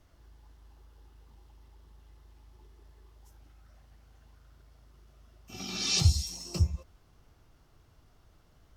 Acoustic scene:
car